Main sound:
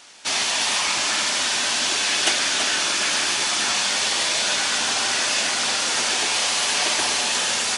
vacuum cleaner